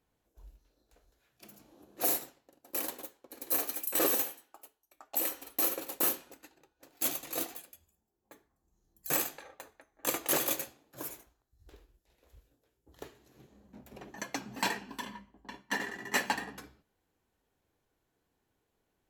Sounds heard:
cutlery dishes, footsteps, wardrobe drawer open close